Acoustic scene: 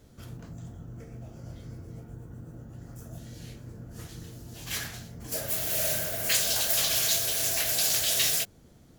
restroom